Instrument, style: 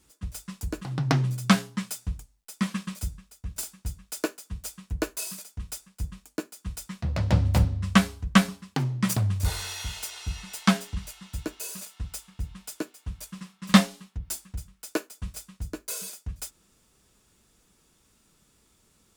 drum kit, latin